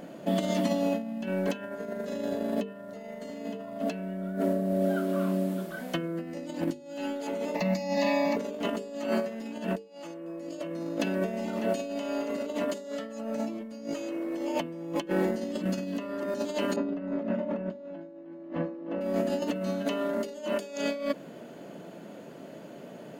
String eckoz
Uneek guitar experiments created by Andrew Thackray